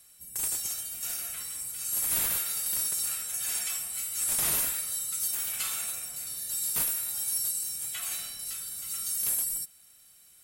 Clanging of some metal coat hangers.
clang, coathanger, metal, metallic, percussion